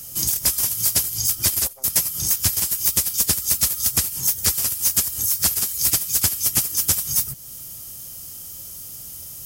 En las parrandas usan como parte de la percusión menor, el chapero un instrumento fabricado de con chapas de metal fijados con clavos en un trozo de madera. Se toca golpeando el chapero con las manos como se hace con la pandereta. Este sonido fue grabado como parte de una entrevista realizada a Rafael Rondón, director del grupo "El Valle". Se realizó una grabación simple con un celular Sony y luego se editó con Audacity, se ecualizó y normalizó.
"In the parrandas they use as part of the minor percussion, the chapero, an instrument made of metal sheets fixed with nails in a piece of wood. It is played by hitting the hatboy with the hands as with the tambourine. This sound was recorded as part of an interview with Rafael Rondón, director of the group "El Valle".